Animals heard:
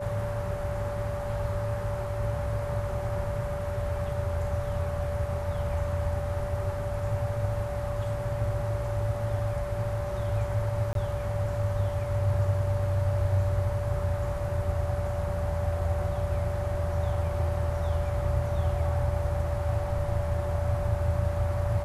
Northern Cardinal